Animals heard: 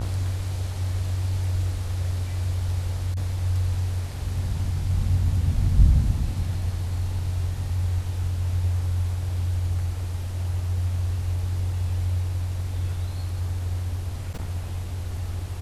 Eastern Wood-Pewee